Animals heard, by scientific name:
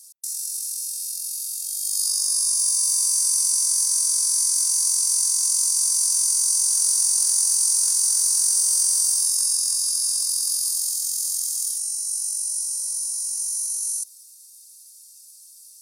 Cacama valvata